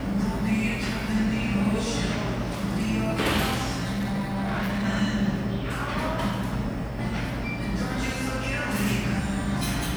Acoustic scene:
cafe